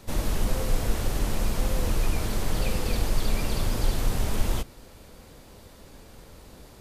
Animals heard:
American Robin, Mourning Dove, Ovenbird, Purple Finch